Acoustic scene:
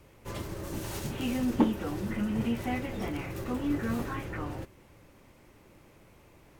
bus